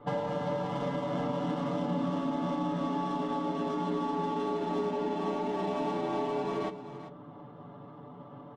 Long, anguishing sample, generated via computer synthesis. Perfect for sci-fi effects.